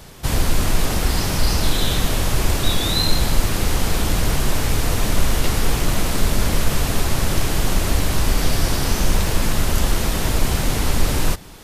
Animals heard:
Black-throated Blue Warbler, Eastern Wood pewee, Mourning Warbler